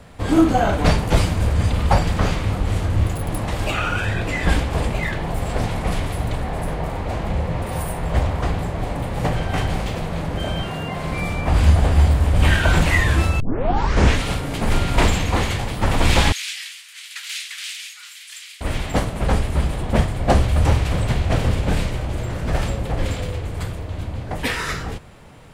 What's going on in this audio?
Old surface car crosses the street.
Recorded 2012-09-25 02:15 pm.
AB-stereo